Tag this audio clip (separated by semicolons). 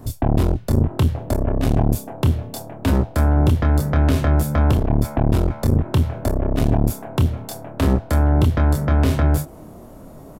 Ableton-Bass; Bass-Loop; Beat; Fender-PBass; Funk-Bass; Groove; Jazz-Bass; Logic-Loop; Loop-Bass; Synth-Bass